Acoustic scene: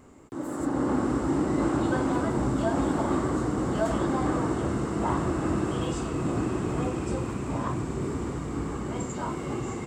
subway